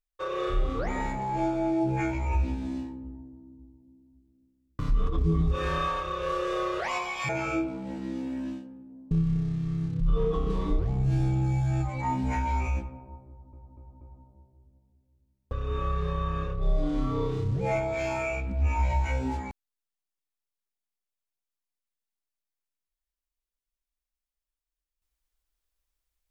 Sci-fi-003
Random scifi sounds created with Zebra2 only.
4 variations included.
robot, sci-fi, sfx, synth